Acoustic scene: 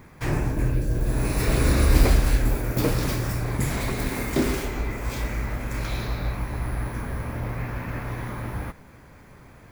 elevator